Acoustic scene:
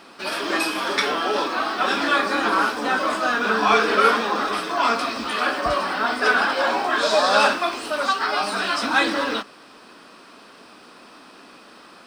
restaurant